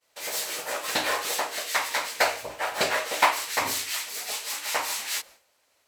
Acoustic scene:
restroom